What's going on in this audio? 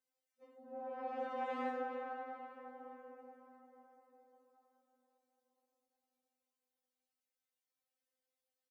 Entirely made with a synth and post-processing fx.